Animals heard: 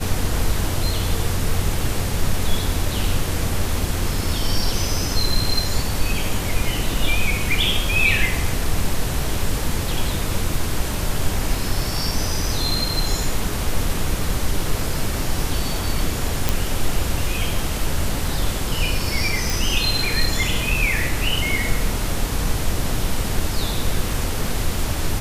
Black-throated Green Warbler, Blue-headed Vireo, Rose-breasted Grosbeak